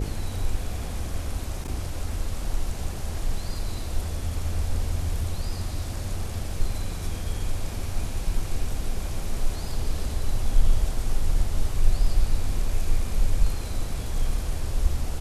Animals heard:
Black-capped Chickadee, Eastern Phoebe